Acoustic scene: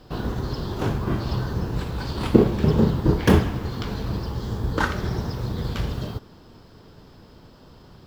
residential area